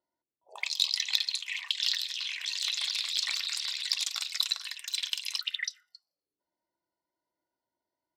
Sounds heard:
liquid